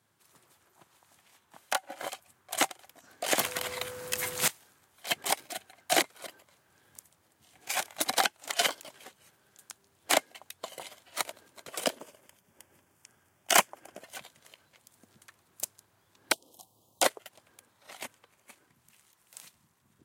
Using a shovel to dig a hole in very dry dirt. Recorded with a Zoom H5.
arid, dig, digging, dirt, dry, earth, field-recording, ground, hole, scraping, shovel, spade